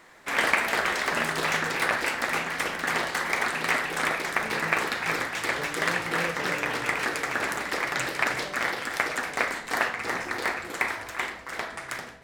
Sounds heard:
applause, human group actions